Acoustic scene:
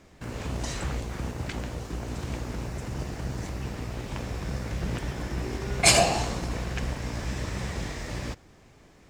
residential area